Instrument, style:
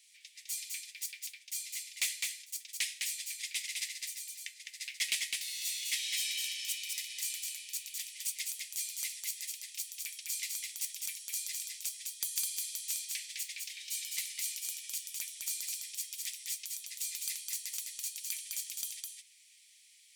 drum kit, jazz